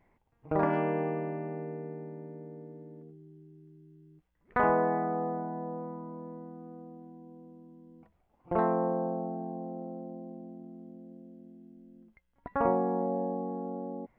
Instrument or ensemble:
electric guitar